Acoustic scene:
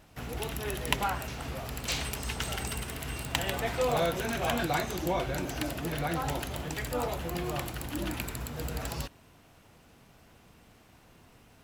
crowded indoor